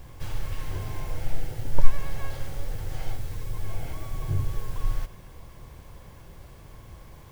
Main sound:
mosquito